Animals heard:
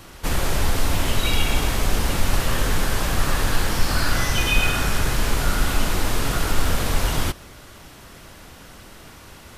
American Crow, Black-throated Blue Warbler, Wood Thrush